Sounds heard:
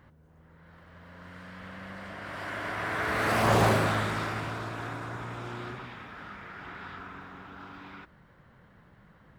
car passing by, car, motor vehicle (road), vehicle